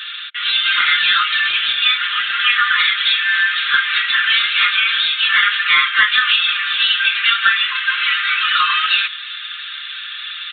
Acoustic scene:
bus